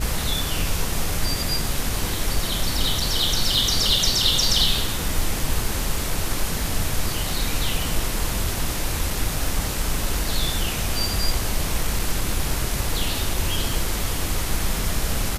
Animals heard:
Black-throated Green Warbler, Blue-headed Vireo, Ovenbird